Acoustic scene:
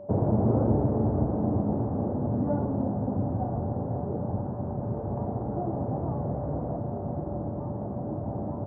residential area